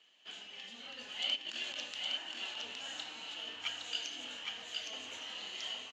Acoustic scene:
restaurant